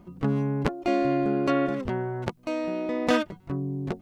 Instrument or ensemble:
acoustic guitar